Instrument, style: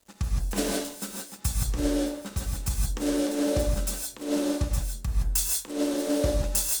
drum kit, funk